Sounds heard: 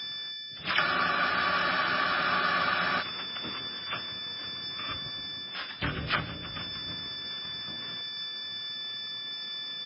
door open close, footsteps